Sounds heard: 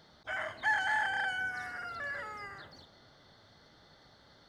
chicken and rooster, fowl, livestock and farm animals and working animals, animal